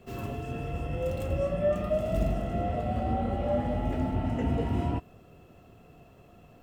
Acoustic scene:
subway